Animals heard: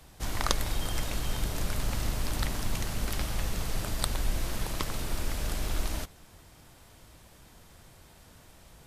Hermit Thrush